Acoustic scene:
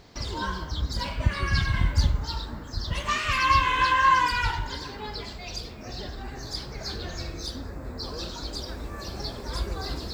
park